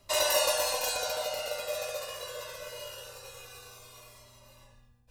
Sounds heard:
hi-hat, cymbal, percussion, musical instrument, music